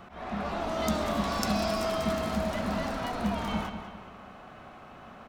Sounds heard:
crowd, human group actions